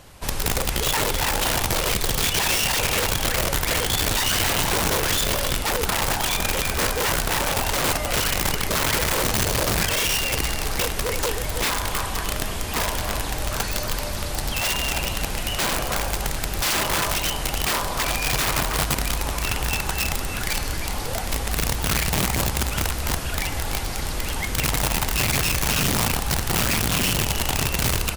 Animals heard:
Blue-naped Mousebird, Red-eyed Dove, Sulphur-breasted Bushshrike